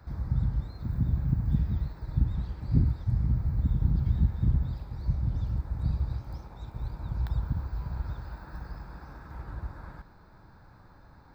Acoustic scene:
park